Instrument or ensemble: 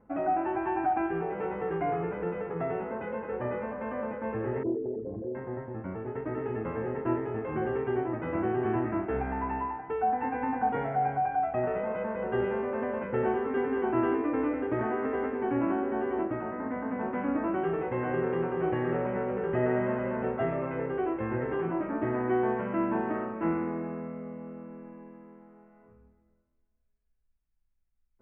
solo piano